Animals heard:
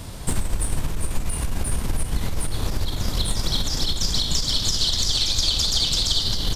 Ovenbird, Unknown Mammal